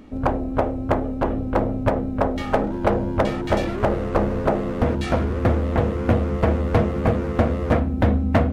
I want honor the cherokee tribe with this short sound, which you may also call music.
cherokee, natives, USA